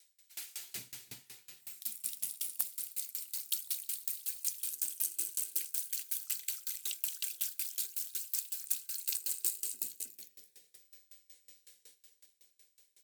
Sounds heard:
running water, toilet flushing